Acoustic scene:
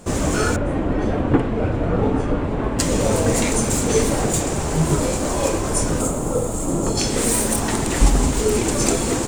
crowded indoor